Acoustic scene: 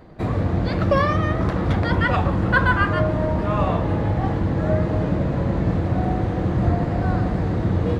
park